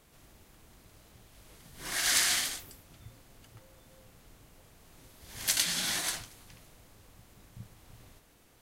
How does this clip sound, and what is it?
Curtains being opened and closed
closing, opening, Curtains